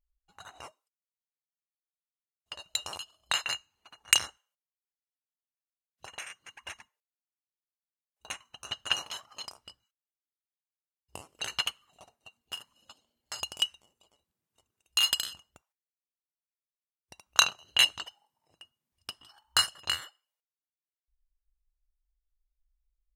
Glass Bottles 03
Small pile of glass bottles clinked together.
CAD E100S > Marantz PMD661
glass-bottle, glass-bottles